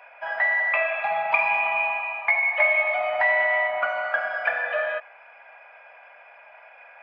Creepy Lullaby, A
I created a music box sampler and played an improvisation of Brahms' "Wiegenlied", used a megaphone plugin and added a bunch of reverberation to create this creepy aesthetic.
An example of how you might credit is by putting this in the description/credits:
Originally created on 26th November 2017 with Kontakt and Cubase.
box, brahms, childlike, evil, haunted, horror, spooky, Spooly